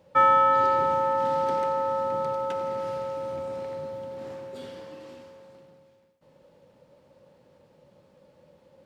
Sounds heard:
percussion, musical instrument, music